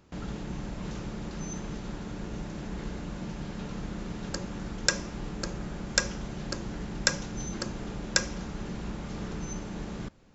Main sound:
valve